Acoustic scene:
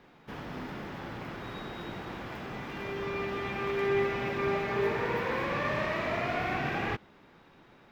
subway station